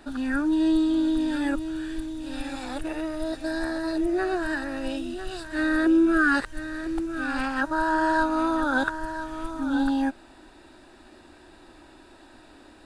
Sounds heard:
singing, human voice